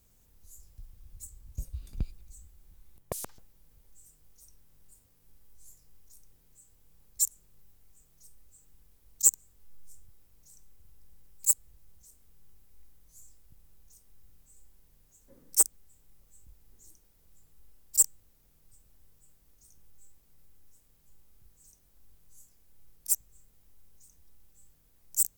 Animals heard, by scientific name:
Eupholidoptera garganica